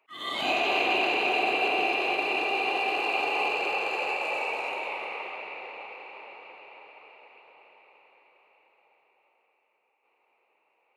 4. of 4 Monster Screams (Dry and with Reverb)
Monster Scream 4 WET